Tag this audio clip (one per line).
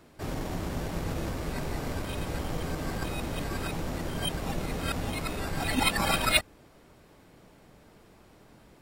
fx
noise
reversed